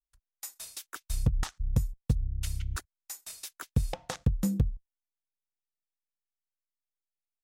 RnB beat
Just a basic beat for any music :D
bass, beat, logic, pro, snare